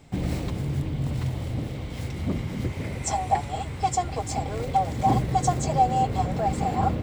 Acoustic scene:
car